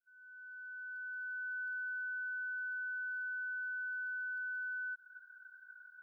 A 15 second sample of 15khz. produced in audacity for a request.
15khz, noise, tone